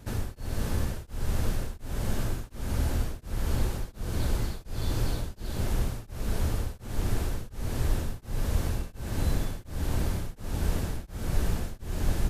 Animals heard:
Hermit Thrush, Ovenbird